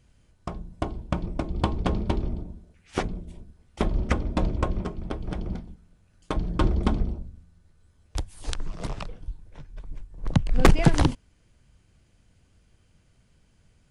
Folley! Some animals Scratch Glass